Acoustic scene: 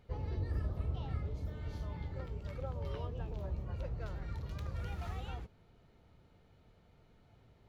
residential area